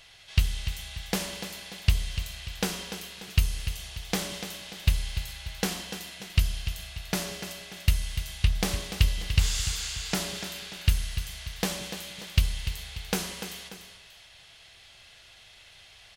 Song1 DRUMS Fa 4:4 80bpms
80, Drums, rythm, loop, blues, Fa, Chord, bpm, beat, HearHear